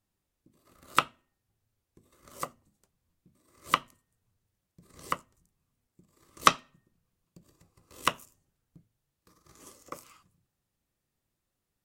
Cutting the carrot.